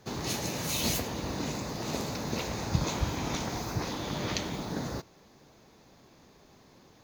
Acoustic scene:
park